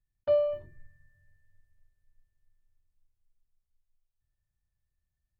realistic piano tone